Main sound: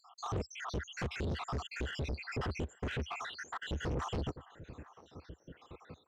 slide rail